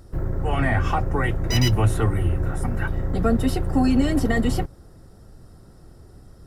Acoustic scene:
car